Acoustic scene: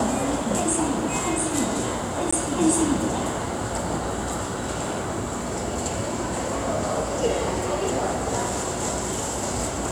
subway station